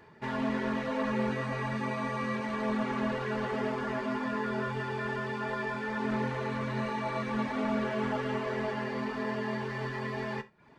dly saw1
heavily processed sounds form the symbiotic waves module by pittsburgh modular. Filtered through the Intellijel Atlantis Filter. Effects were minifooger chorus and occasionally strymon delay or flint. The name give a hint which oscillator model and processor were used.
analogues, waves, modular, hybrid, paradise, atmospheric, pittsburgh, analog, eurorack